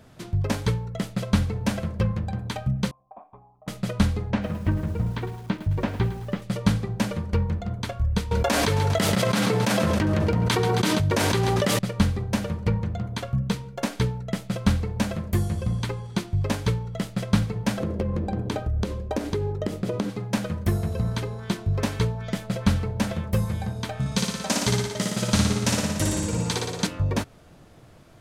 this shit is kinda groovy you should scat over it
sick, beatz, rap, screamo, cry, production, beats, hxc, death-metal, synth-punk, no-shame, beat